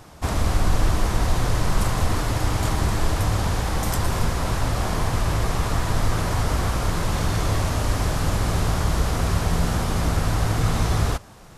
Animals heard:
Gray Catbird